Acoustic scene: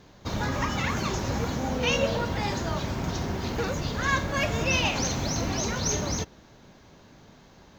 park